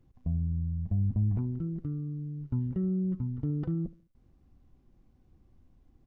rick-tripper
A Rickenbacker 4003 playing a melodic lick. I played the bass connected directly to a MOTU 828MkII. I recorded using Logic running under OS X 10.10 Yosemite on a Mac Mini. I used Fission to trim the beginning and ending and perform normalization.
Note: this is a replacement for sound #328627 which I had mistakenly uploaded as a stereo file.
bass-guitar, fission, logic, MOTU-828mkII, rickenbacker, rock